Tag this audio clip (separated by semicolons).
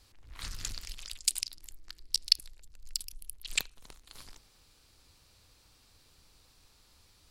blood; brain; flesh; gore; gross; horror; horror-effects; horror-fx; mush; slime; squelch; squish; zombie